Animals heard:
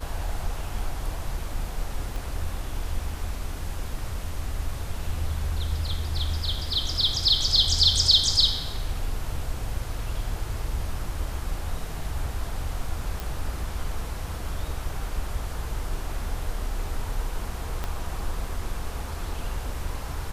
Ovenbird, Red-eyed Vireo